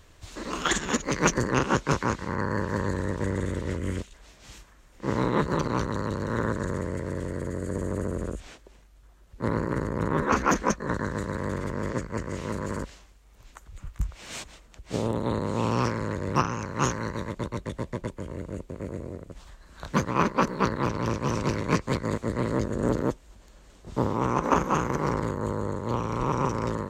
horny cat
A female cat in heat, acting crazy
be-at-in-on-heat, cat, cat-sound, crazy-cat, female-cat, female-cat-in-heat